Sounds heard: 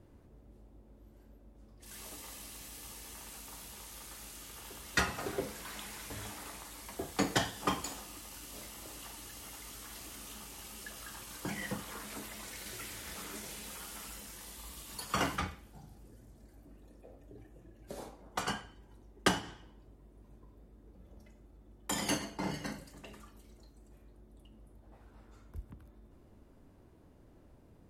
cutlery dishes, running water